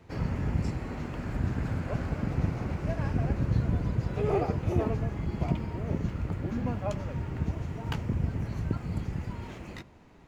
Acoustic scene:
street